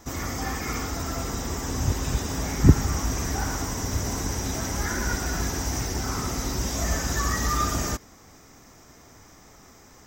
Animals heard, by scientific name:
Graptopsaltria nigrofuscata